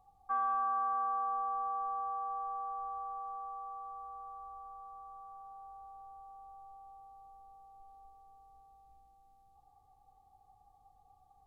chimes g3 fff 1
Instrument: Orchestral Chimes/Tubular Bells, Chromatic- C3-F4
Note: G, Octave 1
Volume: Fortississimo (FFF)
RR Var: 1
Mic Setup: 6 SM-57's: 4 in Decca Tree (side-stereo pair-side), 2 close
bells, chimes, decca-tree, music, orchestra